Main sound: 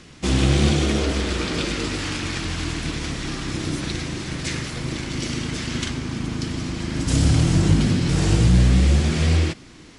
car